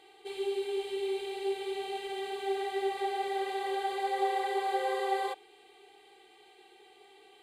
Processed female voice singing high notes.